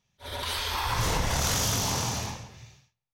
Dragon roar
I recorded some pissed off reptiles behind the scenes at the local zoo and put them together into this sound. Among the animals recorded are a 10 foot American Alligator and a Galapagos Tortoise. Sounds were recorded using a Tascam DR-05 Digital Recorder.
Dragon, Roar, Lizard, Monster, Creature